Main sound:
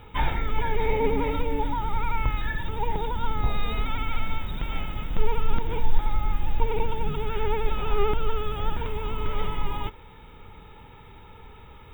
mosquito